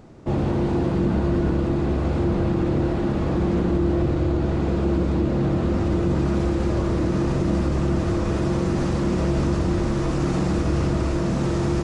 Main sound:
ship or boat